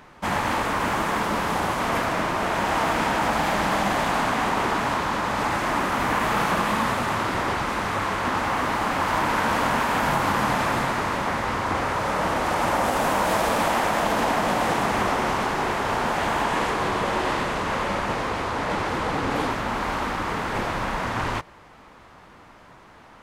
FreW.ROCKR
Traffic on freeway recorded from the station, Rockridge
bart, freeway, metro, road, rockridge, station, traffic, usa